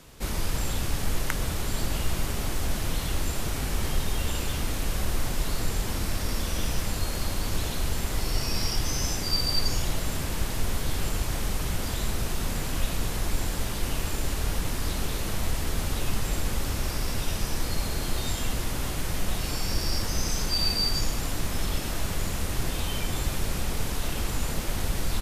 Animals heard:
Black-throated Green Warbler, Golden-crowned Kinglet, Red-eyed Vireo